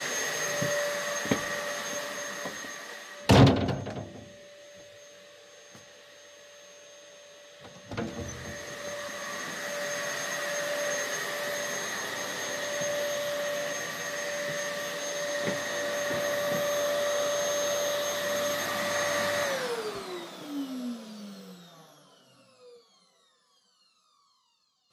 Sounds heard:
door open close, footsteps, vacuum cleaner